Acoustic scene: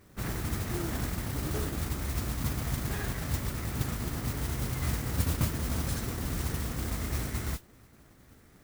park